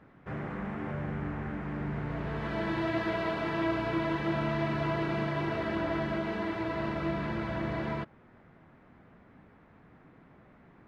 Sweeping Sad Strings
A sweeping, sad, orchestral strings sound.
This was a MIDI improvised at the keyboard with a synth pad voice to give my fingers the right touch for strings. Should have played right into the daw with a MIDI cord because there was lots of distortion translating the MIDI to the daw voice. I used the All Strings orchestral voice in Music Maker's virtual synthesizer - compression and wider stereo helped, then I lowered some of the overbearing bass and brought up the mid-range.
cello, cinematic, dark, deep, dramatic, moody, mournful, movie, orchestra, orchestral, sad, slow, soulful, strings, sweeping, tragic, viola, violin